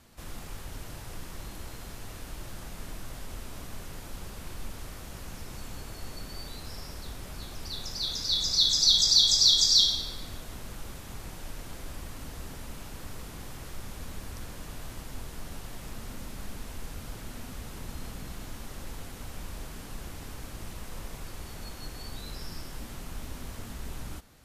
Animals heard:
Black-throated Green Warbler, Ovenbird